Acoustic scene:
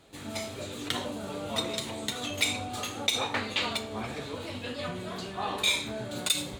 restaurant